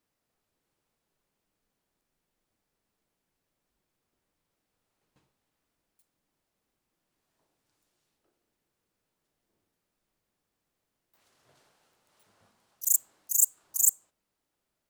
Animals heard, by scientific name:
Pholidoptera macedonica